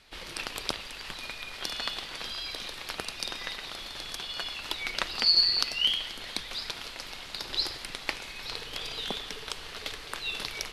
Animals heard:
Apapane, Iiwi